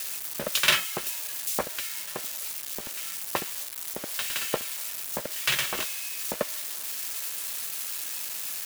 Metal Footsteps
Me walking on a metal grate in hard soled shoes. Some of the sounds are unpleasant but most are salvageable if you are looking for a casual walking sound.
footstep, foley, metal, creak, squeak, step